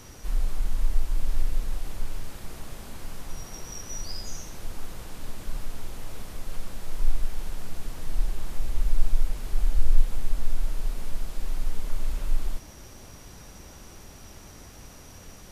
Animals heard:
Black-throated Green Warbler